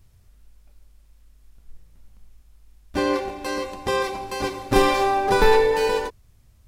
Positive tune - two guitars
Positive guitar tune - two guitars.
acoustic, atmospheric, experimental, guitar, music, tune